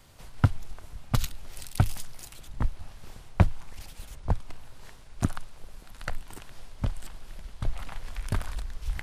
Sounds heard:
walk and footsteps